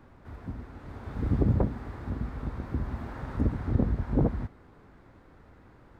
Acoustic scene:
street